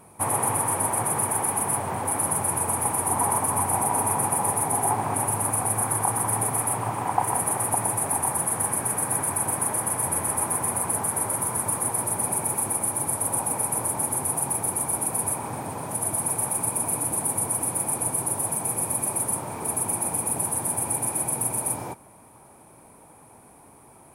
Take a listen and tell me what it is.
Cricket in tree, train
Recording of the Prague ambiance in the evening.
Recorded at night in august, on the Prague periphery. Crickets, cars, trams in distance, sirens, some hits, 2 trains in distance passing by.
Recroded with Sony stereo mic on HI-MD
amb, city, cricket, evening, night, prague, praha